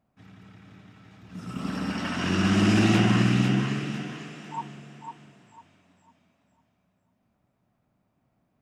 Truck-Diesel 07Dodge Launch
diesel, launch, truck